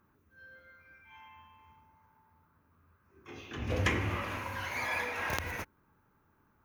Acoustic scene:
elevator